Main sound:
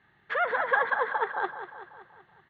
laughter